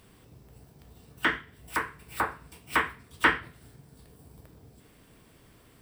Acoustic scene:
kitchen